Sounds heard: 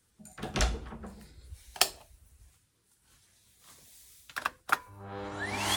door open close, light switch, vacuum cleaner